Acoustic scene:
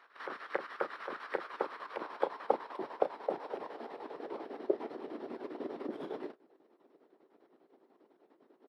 kitchen